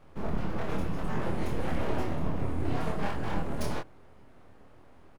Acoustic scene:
restaurant